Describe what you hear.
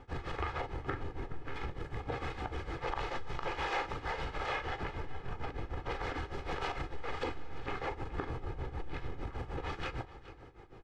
carpet 02b socks shuffle doormat
Shuffling on carpet: socks. Recorded with a ZOOM H2 in a basement of a house, normalized with Audacity.
footsteps, steps, footstep